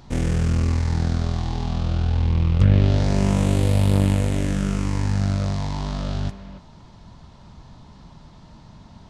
UH Pad 001
Hard growling lead synth sound (NOT a pad as the title suggests). Tweaked from the Zebra synth.
hard, synth, electronica, lead